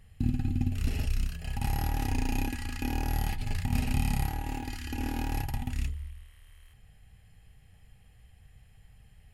MILK FROTHER ON MIC CABLE 2
Took hand held electric milk frother and played the mic cable with it. Sounds like a construction site.
drill, motor, noise